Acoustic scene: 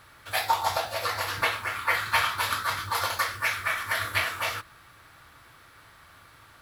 restroom